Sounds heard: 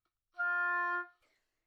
wind instrument and woodwind instrument, musical instrument, music